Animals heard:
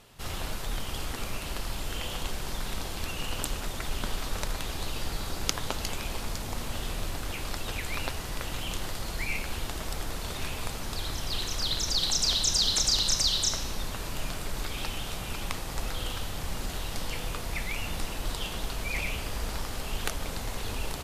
Ovenbird, Scarlet Tanager